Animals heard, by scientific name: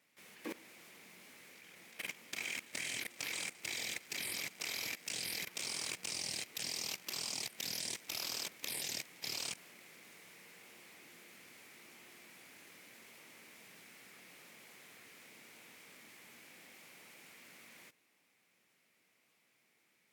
Chorthippus mollis